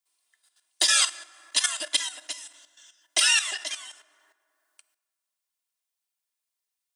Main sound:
cough